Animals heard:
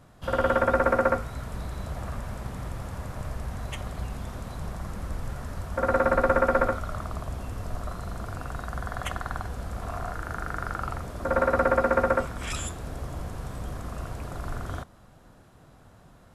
Common Grackle, Red-winged Blackbird, unidentified bird